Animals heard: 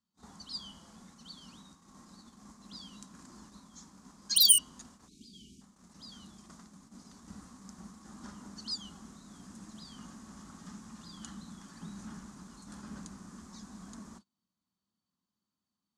Hawaii Amakihi